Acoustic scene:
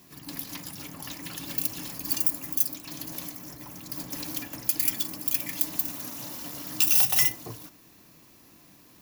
kitchen